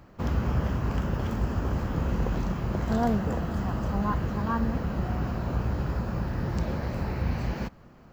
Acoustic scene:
residential area